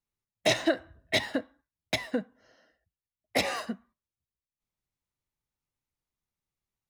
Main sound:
cough